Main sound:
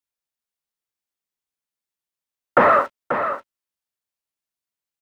cough